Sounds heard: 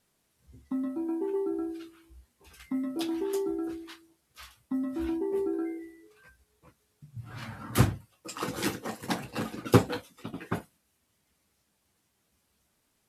footsteps, phone ringing, wardrobe drawer open close